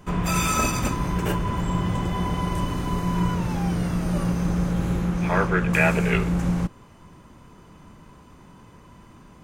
Exterior recording of a T train stopping at Harvard Ave. and then departing. Much Squeakier than the other recordings in this group.Recorded using 2 omni's spaced 1 foot apart.
stereo, squeaky, mbta, subway, boston, t, field-recording, train